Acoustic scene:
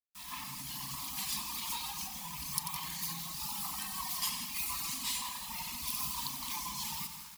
crowded indoor